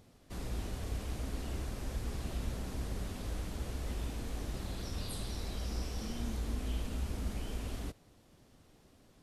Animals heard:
American Goldfinch